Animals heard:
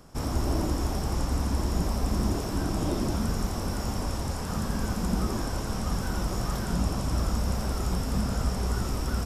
American Crow